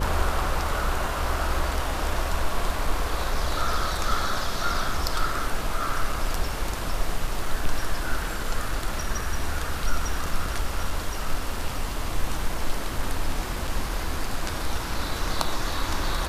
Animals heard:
American Crow, Ovenbird